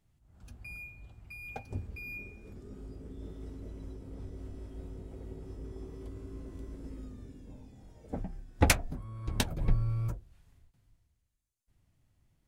closing tailgate
sound of automatic minivan tailgate closing